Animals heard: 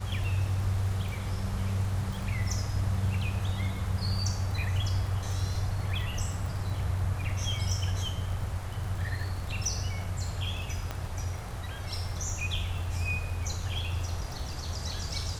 Gray Catbird, Ovenbird